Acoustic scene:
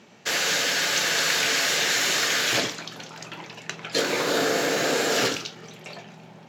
restroom